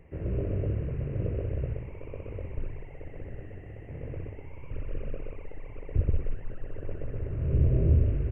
unkonwn transmission2
analog, comms, communication, digital, distorted, distortion, electronic, field-recording, garbled, government, military, morse, noise, radar, radio, receiver, signal, soundscape, static, telecommunication, telegraph, transmission, transmitter